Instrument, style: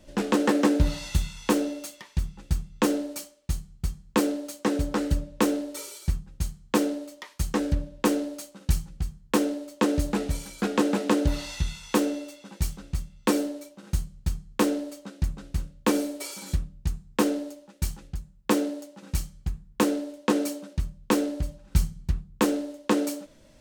drum kit, funk